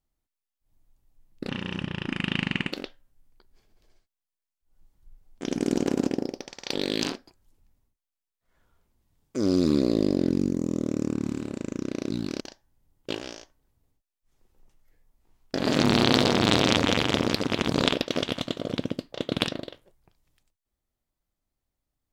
Farts, loud and obnoxious x5
Recorded on Zoom H4n.
5 comically loud and obnoxious fart noises suitable for scatological humour.
crap, shit, humor, poo, obnoxious, scatological, humour, poop, comedy, trump, loud, farts, funny, scat, fart